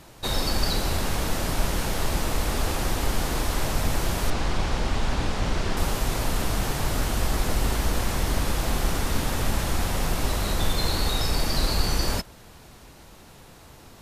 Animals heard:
Winter Wren